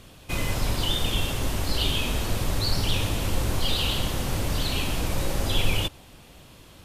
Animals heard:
Red-eyed Vireo, Wood Thrush